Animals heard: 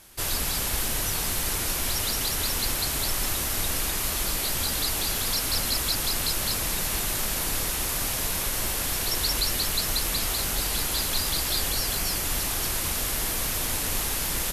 Hawaii Amakihi